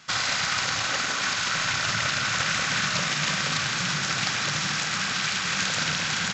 No secrets here. I took a trip to the bathroom and let some water flowing while recording the sound with my mp3 player. Then I processed the sound in the PC, mixing some parts and layers and finally adding some reverb.